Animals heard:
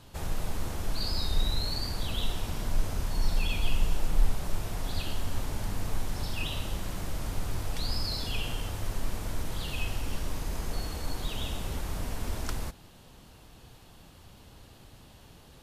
Black-throated Green Warbler, Eastern Wood pewee, Red-eyed Vireo